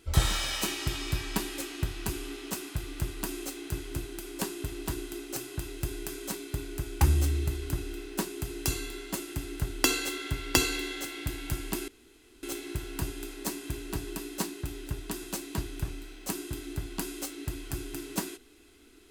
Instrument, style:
drum kit, latin